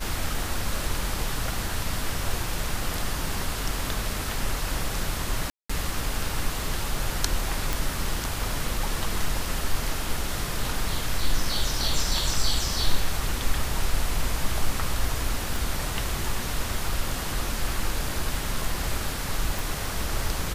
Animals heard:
Golden-crowned Kinglet, Ovenbird